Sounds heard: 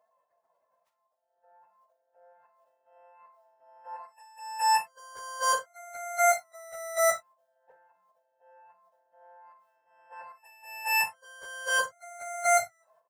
ringtone, telephone, alarm